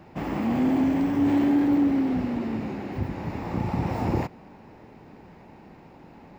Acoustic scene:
street